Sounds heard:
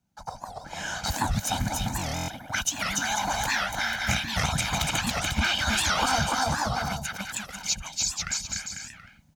whispering, human voice